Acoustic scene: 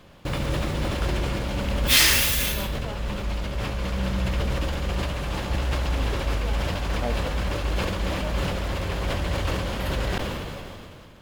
street